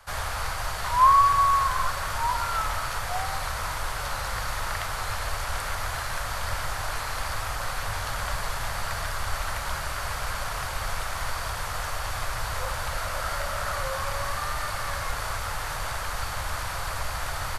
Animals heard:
Common Potoo